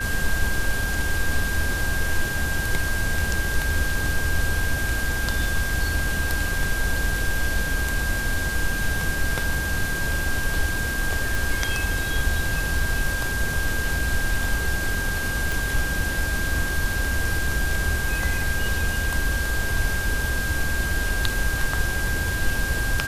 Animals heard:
Hermit Thrush